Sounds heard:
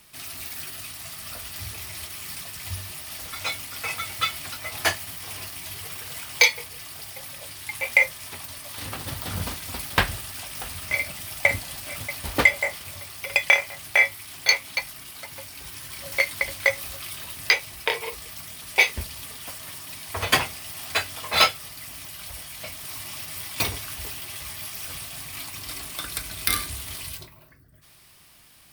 cutlery dishes, running water